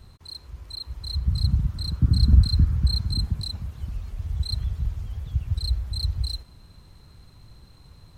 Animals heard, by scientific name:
Gryllus campestris